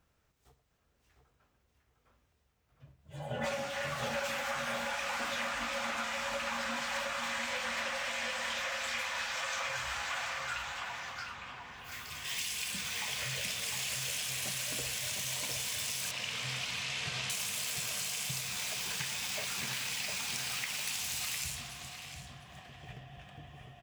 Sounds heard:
running water, toilet flushing